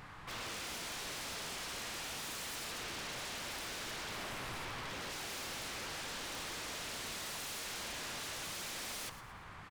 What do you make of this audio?
Below the Highway bridge
Recorded under a Highway bridge
Heavy bumping on the piles and beams.
Rain, Rushing, Autobahn, Germany, Car, Soundscape, piles